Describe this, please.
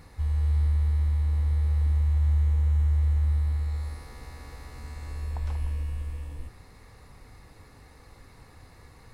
17 Vibrating device; near; bassy;
Vibrating device; near; bassy; phone; vibrations; massage; dildo;
dildo, phone, Vibrating, vibrator